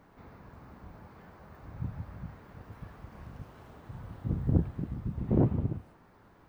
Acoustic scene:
residential area